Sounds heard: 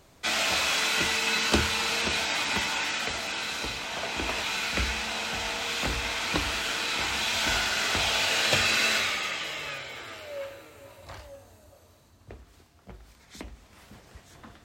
footsteps, vacuum cleaner